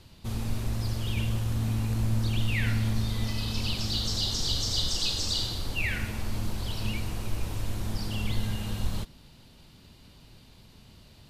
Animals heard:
Ovenbird, Red-eyed Vireo, Veery, Wood Thrush